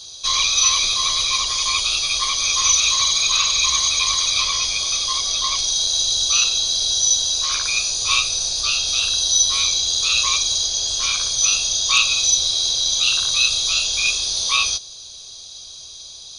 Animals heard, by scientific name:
Boana albomarginata, Phyllomedusa distincta